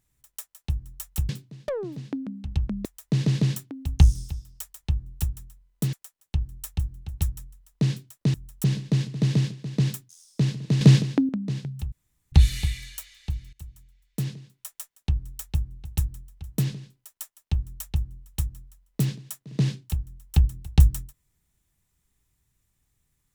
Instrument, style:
drum kit, hiphop